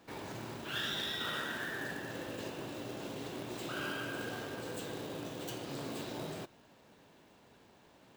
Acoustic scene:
subway station